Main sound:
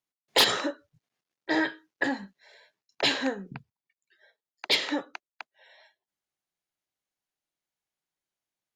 cough